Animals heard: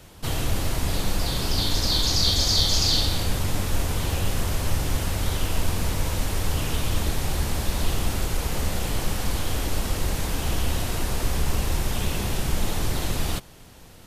Ovenbird, Red-eyed Vireo